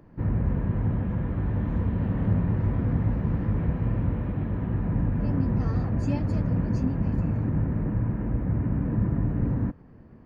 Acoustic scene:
car